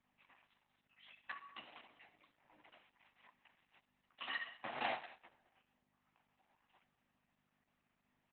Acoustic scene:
kitchen